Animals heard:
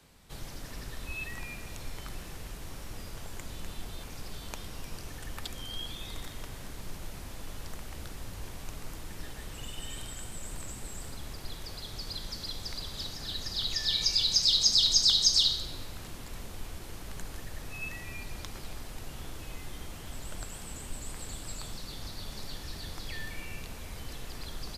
Black-and-white Warbler, Black-capped Chickadee, Black-throated Green Warbler, Chestnut-sided Warbler, Ovenbird, Wood Thrush